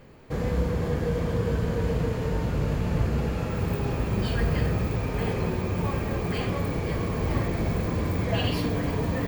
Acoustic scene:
subway